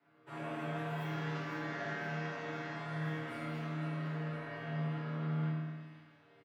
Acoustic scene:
street